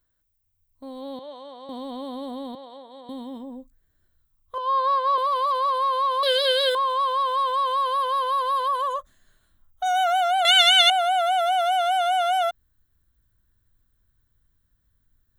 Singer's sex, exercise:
female, long tones